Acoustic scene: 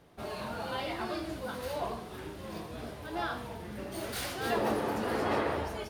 restaurant